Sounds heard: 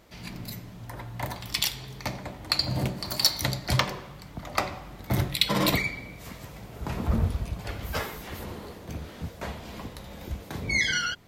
door open close